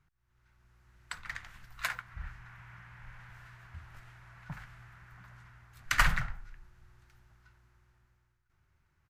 open door knob, step out, close door
Open the door with a somewhat rattly knob, step out, and close the door behind you.
Hear all of my packs here.
close, door, doorknob, knob, open, shut, slam